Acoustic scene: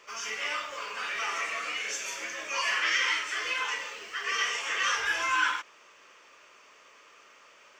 crowded indoor